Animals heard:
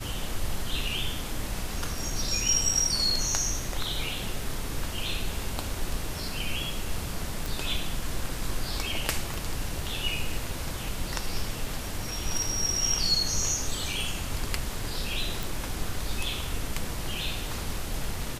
Black-throated Green Warbler, Blackburnian Warbler, Red-eyed Vireo